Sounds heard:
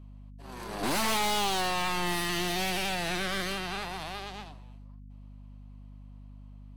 motorcycle, motor vehicle (road), vehicle